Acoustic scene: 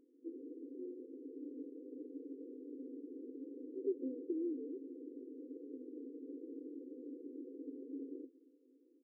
car